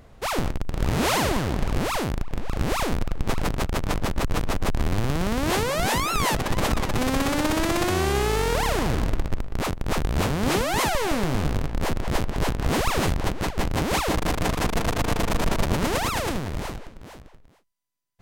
Sound made with modular synth, left and right are different. Sound is random created.
noise, modular, analog, synthesizer, synth